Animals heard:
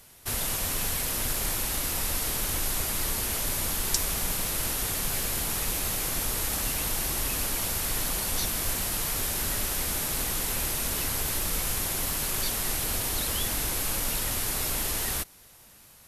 Hawaii Amakihi, Yellow-fronted Canary